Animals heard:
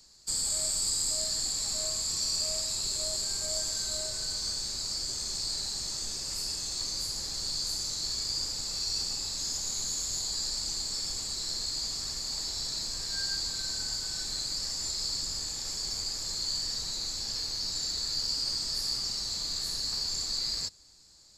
Amazonian Pygmy-Owl, Little Tinamou, Tawny-bellied Screech-Owl